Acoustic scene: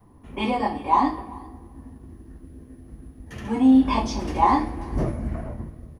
elevator